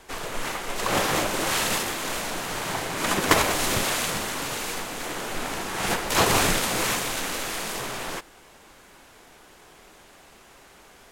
Waves, mid. on Rocks, close distance
Mid waves on rocks close distance
Rocks, Greece, Sea, Waves